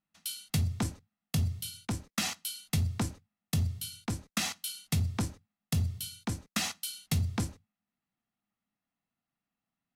Strange mid tempo dance sample/beats.